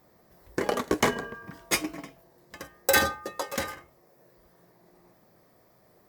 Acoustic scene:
kitchen